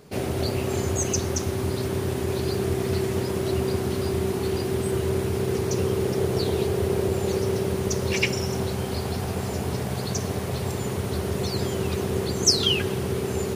An airplane fades in, and as it gets closer a Magpie starts calling, frightened/inspired by the roaring of the engine. Over the fading out of the plane you can hear the magpie still calling, bird chirps, moos, and in general ambiance of marshes in a summer morning. Mic was a Sennheiser ME62 on a K6 system.